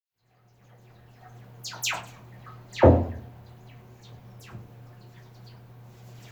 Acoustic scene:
restroom